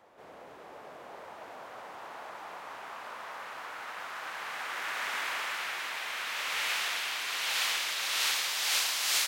Lunar Uplifter FX 3
For house, electro, trance and many many more!
fx, lunar